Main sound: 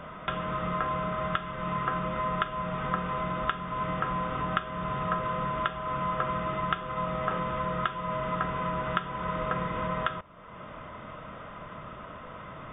valve